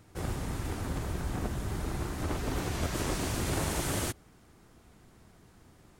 constant spray fire 2
Field-recording of fire using spray-can with natural catacomb reverb. If you use it - send me a link :)